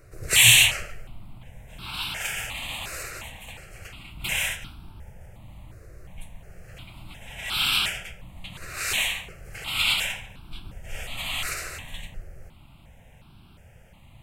Recorded with a zoom H6. Opening and closing curtains in different ways.